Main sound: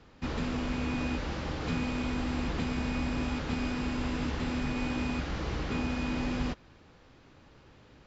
slide rail